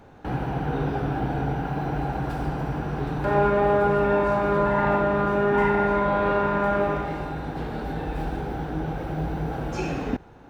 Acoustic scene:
subway station